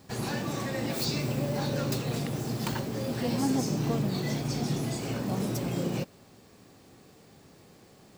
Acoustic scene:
crowded indoor